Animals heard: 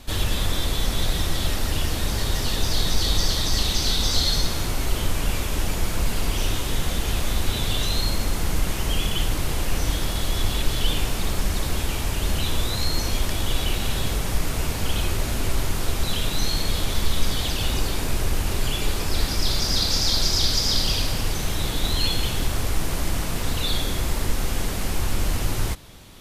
Black-capped Chickadee, Eastern Wood pewee, Ovenbird, Red-eyed Vireo